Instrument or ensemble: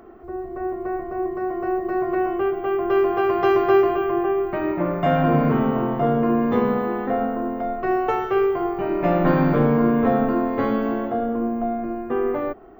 solo piano